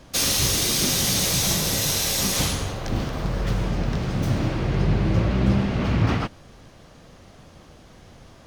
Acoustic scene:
bus